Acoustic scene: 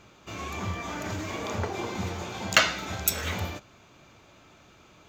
restaurant